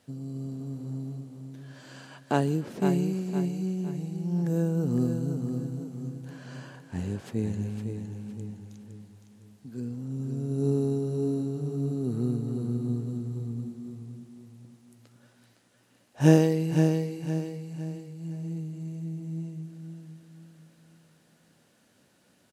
Hey are you feeling good
singing, vocal